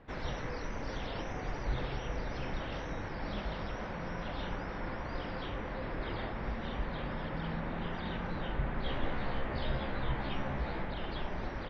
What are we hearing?
The dawn chorus as I recorded it on the 1st of May 2009 outside my parent's house. This is one of my few stereo recordings. I used to have a minidisc recorder with a cheep condenser microphone back then. I bought these cheep microphones from the UK. It was something like 20 pounds each. The sound quality was very decent for its price. I should buy a few to bring with me in Cyprus when I returned back. A typical dawn chorus for a Cypriot village near the capital with house sparrows, collared doves, swifts, gold finches etc.